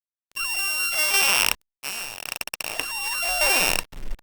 Door Creak sfx
Creak, Squeak, Open, Door